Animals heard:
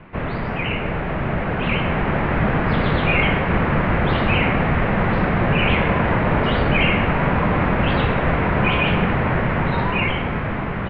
Red-eyed Vireo